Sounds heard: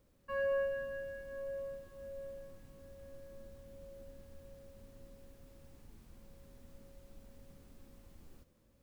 piano, keyboard (musical), musical instrument, music